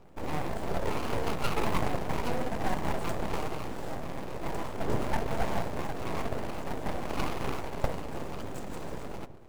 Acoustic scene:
subway station